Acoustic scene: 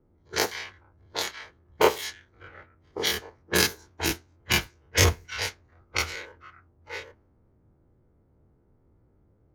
kitchen